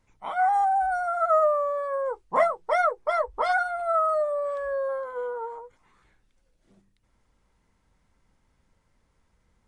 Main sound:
dog bark